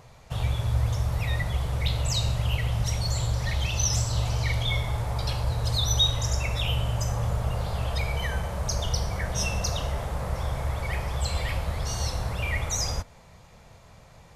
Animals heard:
Gray Catbird, Northern Cardinal, Ovenbird